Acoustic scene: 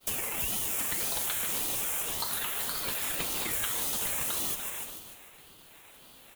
restroom